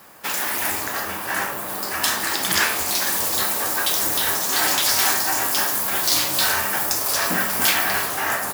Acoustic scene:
restroom